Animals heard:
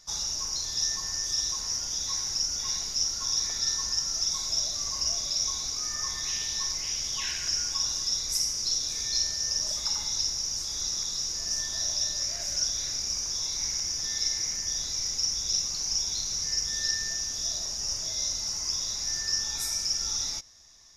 Collared Trogon, Gray Antbird, Hauxwell's Thrush, Plumbeous Pigeon, Purple-throated Fruitcrow, Russet-backed Oropendola, Screaming Piha